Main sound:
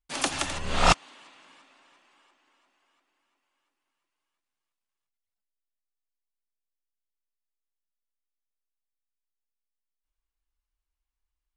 drums